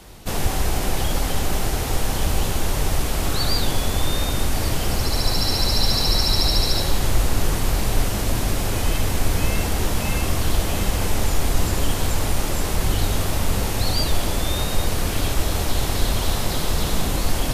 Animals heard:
Blackburnian Warbler, Eastern Wood pewee, Ovenbird, Pine Warbler, Red-breasted Nuthatch, Red-eyed Vireo